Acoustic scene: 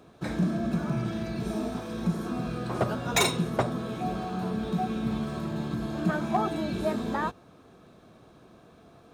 restaurant